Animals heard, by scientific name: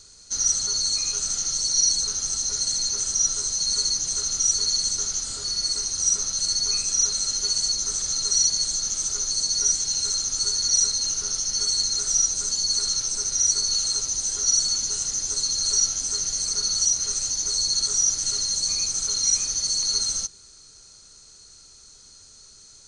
Boana albomarginata, Boana faber, Scinax alter